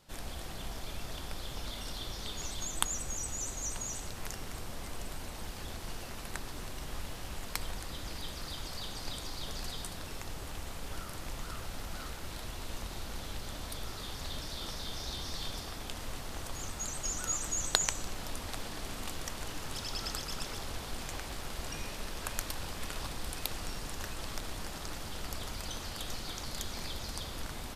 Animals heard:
American Crow, American Robin, Black-and-white Warbler, Ovenbird